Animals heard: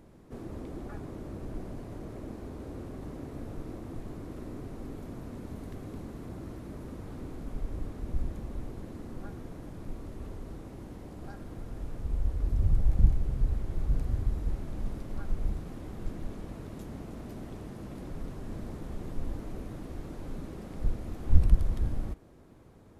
Canada Goose